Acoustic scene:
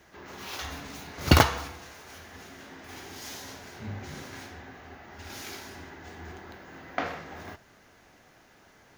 restroom